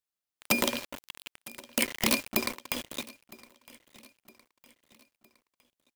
Ice Cube1
These are various subtle drink mixing sounds including bottle clinking, swirling a drink, pouring a drink into a whiskey glass, ice cubes dropping into a glass. AT MKE 600 into a Zoom H6n. No edits, EQ, compression etc. There is some low-mid industrial noise somewhere around 300hz. Purists might want to high-pass that out.
cocktail, bar, ice, glass, alcohol, drink